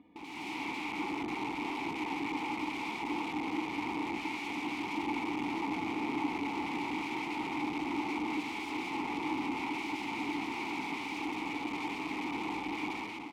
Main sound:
mosquito